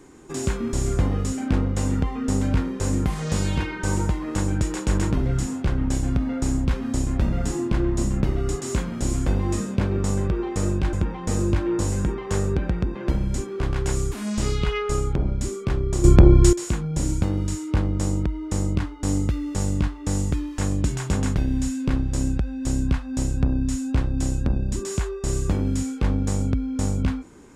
116 bpm oldschool electronica
a C minor small theme i did with 8track
80s, electronica, freemusic